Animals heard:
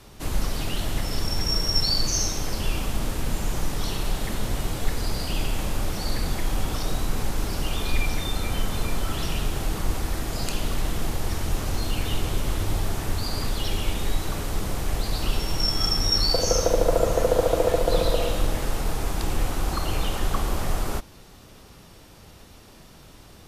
Black-throated Green Warbler, Eastern Wood pewee, Hermit Thrush, Pileated Woodpecker, Red-eyed Vireo